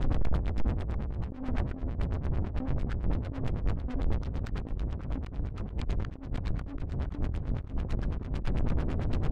soundscape SGFR maxence et miguel
first soundscape made by pupils from Saint-Guinoux
saint-guinoux, soundscape, cityrings, france